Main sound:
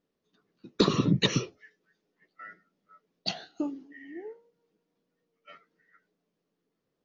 cough